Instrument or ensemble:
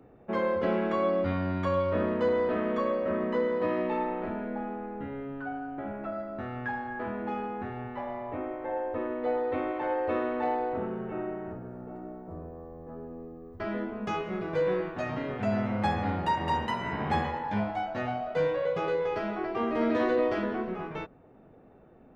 solo piano